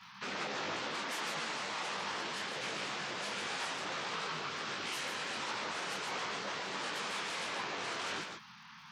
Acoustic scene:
crowded indoor